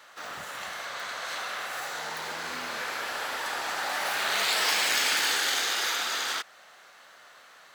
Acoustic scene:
street